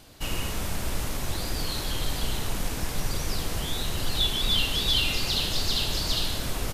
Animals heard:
Chestnut-sided Warbler, Eastern Wood pewee, Mourning Warbler, Ovenbird, Veery